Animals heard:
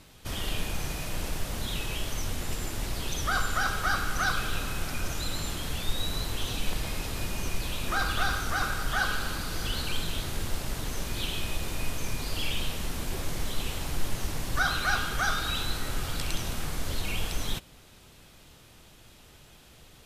American Crow, Cedar Waxwing, Eastern Wood pewee, Red-eyed Vireo, Tufted Titmouse